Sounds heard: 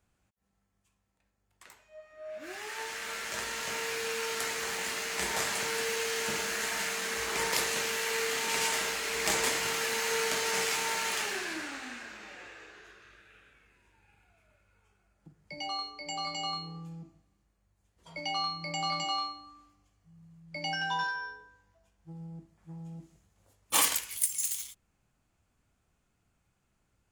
keychain, phone ringing, vacuum cleaner